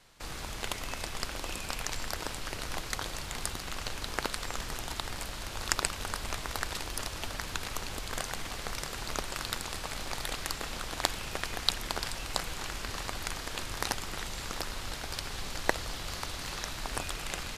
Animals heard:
American Robin, Ovenbird